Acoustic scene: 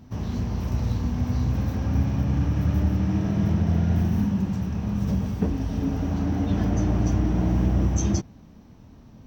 bus